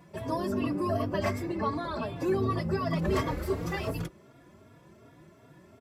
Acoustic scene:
car